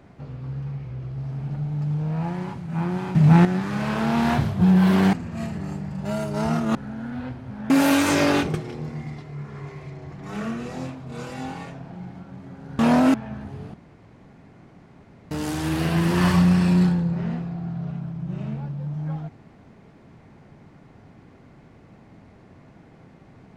Raceway Cars Racing 5 - Long, Hard Revving
car, drive-by, driving, engine, motor, race, raceway, racing, rev, revving, speedway